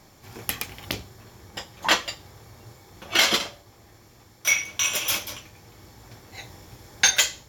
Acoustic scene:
kitchen